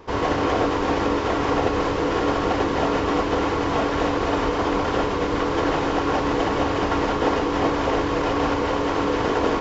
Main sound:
pump